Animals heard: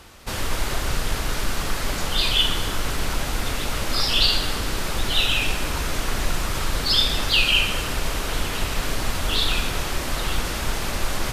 Red-eyed Vireo